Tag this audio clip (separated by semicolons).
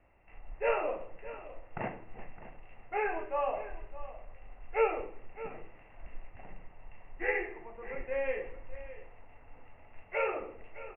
cops; formation; police; rain